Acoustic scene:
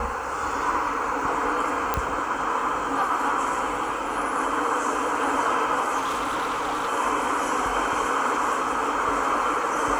subway station